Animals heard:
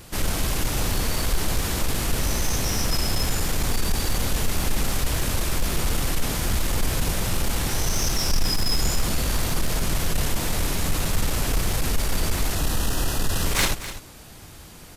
Black-throated Green Warbler